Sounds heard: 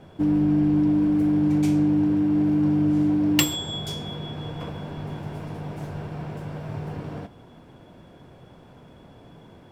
microwave oven, domestic sounds and home sounds